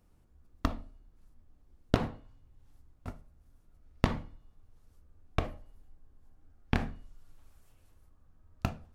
Hitting Ball
ball, hit, metal